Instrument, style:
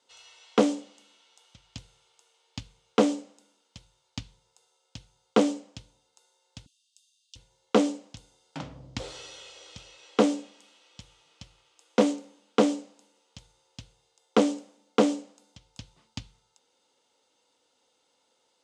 drum kit, rock